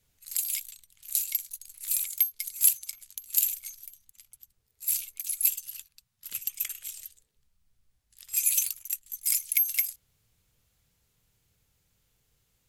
Sound of keys moving around. I used it to emphasize a guy walking.
foley, movement